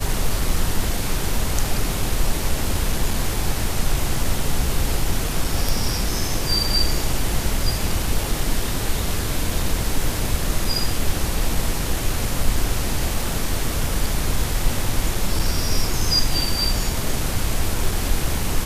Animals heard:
Black-throated Green Warbler